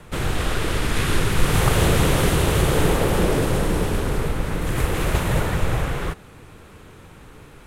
On the gravel beach in Le Havre, France